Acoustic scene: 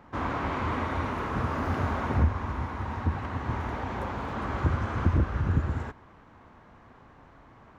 street